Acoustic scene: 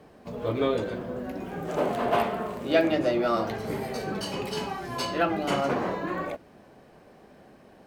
crowded indoor